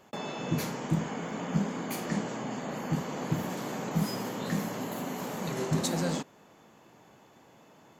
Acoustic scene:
cafe